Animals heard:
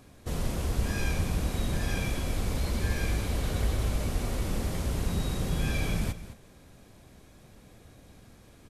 Blue Jay